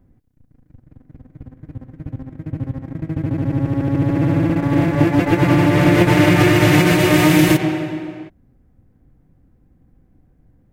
a weird uplifter i made with fruity granulizer.
i took this from my deleted sample pack called musicom's samplebox vol. 1 OK.
transmission, uplifter, weird, riser, fx